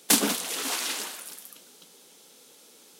Large Splash
a larger water splash, recorded on a Zoom H4n
splash, splashing, water